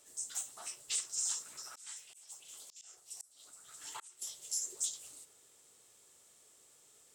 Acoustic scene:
restroom